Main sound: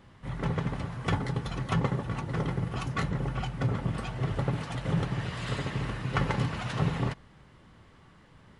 siren